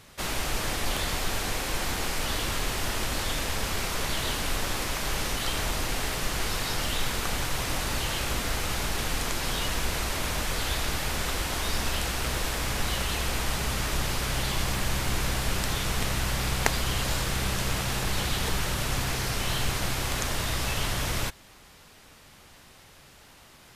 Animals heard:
Red-eyed Vireo